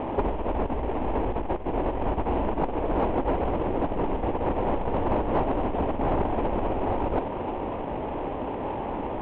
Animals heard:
Eastern Wood pewee, Red-eyed Vireo, Winter Wren